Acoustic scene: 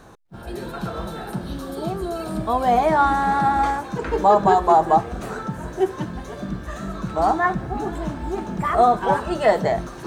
restaurant